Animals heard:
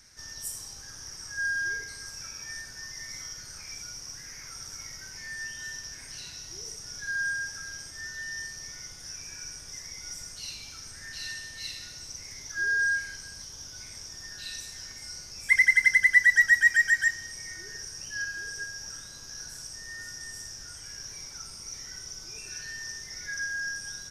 Amazonian Motmot, Black-faced Antthrush, Cobalt-winged Parakeet, Gray-crowned Flycatcher, Hauxwell's Thrush, White-throated Toucan, unidentified bird